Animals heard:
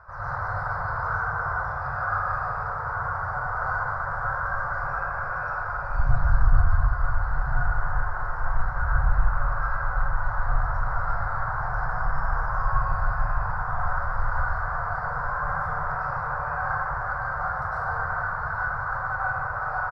Canada Goose, Tufted Titmouse